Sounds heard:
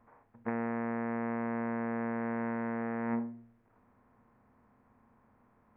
wind instrument and woodwind instrument, musical instrument, music